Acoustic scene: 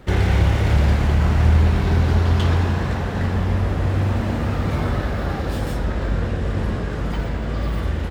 residential area